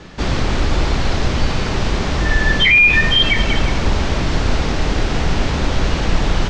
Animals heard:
Hermit Thrush